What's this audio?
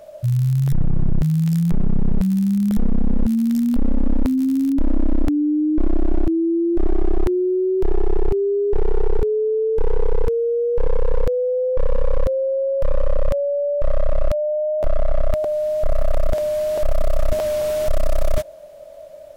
LHOSTE Vincent 2015 2016 montee electronique
///For this sound, I used several sounds generated by frequencies, going crescendo.
I also used three types of noises faded at their beginning.
/// this is a mix between tonic iteration and other noises
Mix between N" and X
No use of an equalizer
/// Morphology
Masse : groupe nodal
Timbre : acide
Grain : rugueux ( due to the presence of white noise )
Vibrato : 0
Profil mélodique : variations scalaires
experimental, mix, electronic, crescendo